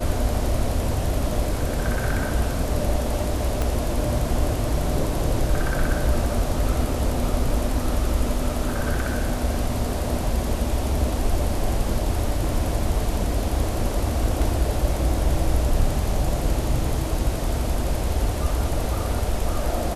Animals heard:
American Crow, Downy Woodpecker